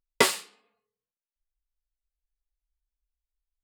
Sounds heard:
snare drum, drum, percussion, musical instrument, music